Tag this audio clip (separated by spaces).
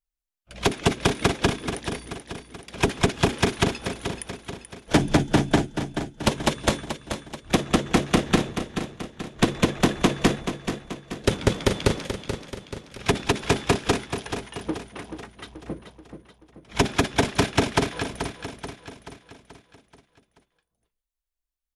arms army attack bomb charge defense explosive game grenade gun military missile projectile shooting suppression tactical technology turret weapon